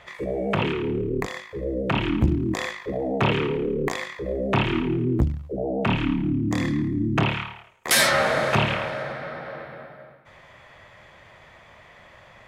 Robotic loop
a little loop, with synth drums and bass, made on ableton 5
drums, loop, synth